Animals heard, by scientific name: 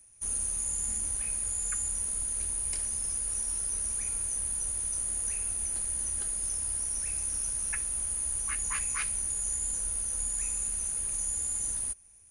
Leptodactylus podicipinus